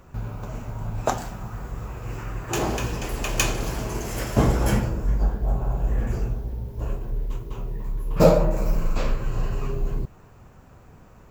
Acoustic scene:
elevator